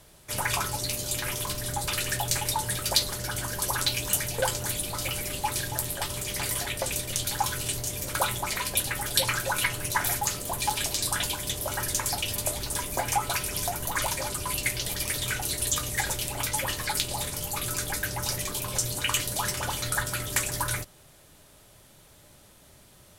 110811-drain near of factory
11.08.2011: twelfth day of ethnographic research about truck drivers culture. Oure in Denmark. In front of fruit-processing plant. Drain under the truck. rain water flowing down the drain. Swoosh of the factory in the background.
field-recording, swoosh, drizzling, spitting, raining, drip-drop, spit, factory, drizzle, water, drain, rain